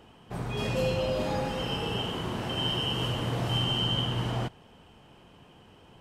city noise subway station
Some city noise recorded in a not very busy subway station in Shenzhen, China.
automatic-door, broadcast, city-noise, field-recording, subway, train